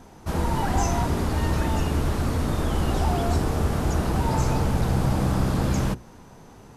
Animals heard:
Rufous-capped Warbler